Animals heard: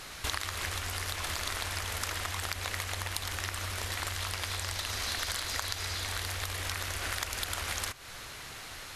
Ovenbird